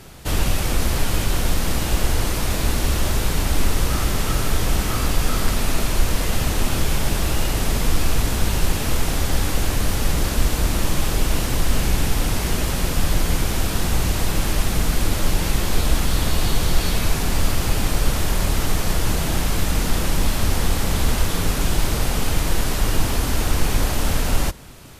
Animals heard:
American Crow, Ovenbird